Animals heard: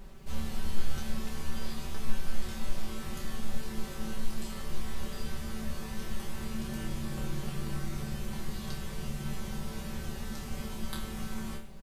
Hairy Woodpecker